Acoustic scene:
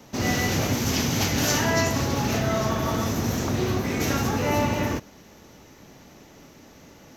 crowded indoor